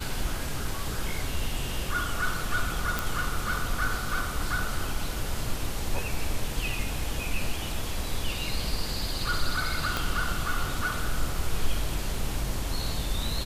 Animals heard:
American Crow, American Robin, Eastern Wood pewee, Pine Warbler, Red-winged Blackbird